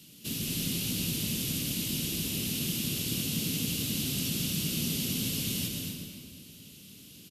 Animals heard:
White-crowned Sparrow